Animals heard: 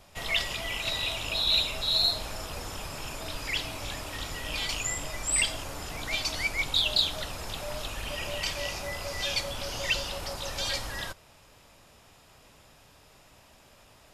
Red-cheeked Cordonbleu